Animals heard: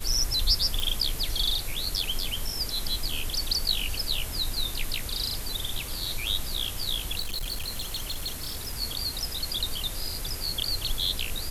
Eurasian Skylark